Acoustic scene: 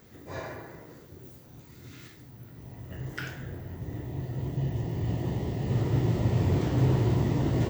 elevator